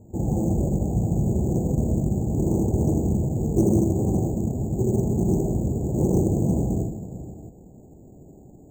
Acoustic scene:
subway